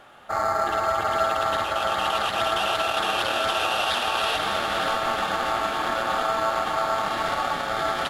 alien dial-up modem, or an alien printer
film, ambience, fx, alien, dark, filter, fear, creepy, drone, reverb, background, game, effect, ambient